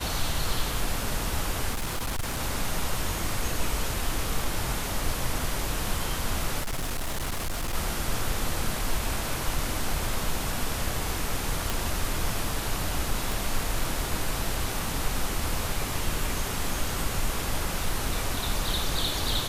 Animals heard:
Black-throated Green Warbler, Blackburnian Warbler, Ovenbird